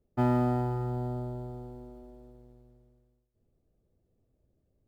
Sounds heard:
acoustic guitar, guitar, plucked string instrument, musical instrument, music